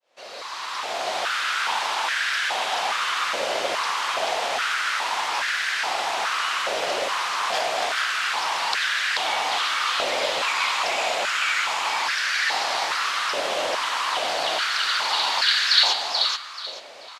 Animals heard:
Black-and-white Warbler, Chestnut-sided Warbler, Mourning Warbler, Ovenbird, Red-eyed Vireo, Rose-breasted Grosbeak